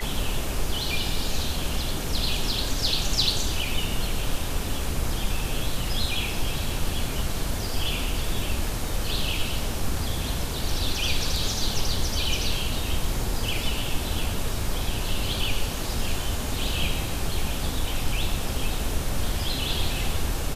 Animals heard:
Black-throated Blue Warbler, Chestnut-sided Warbler, Ovenbird, Red-eyed Vireo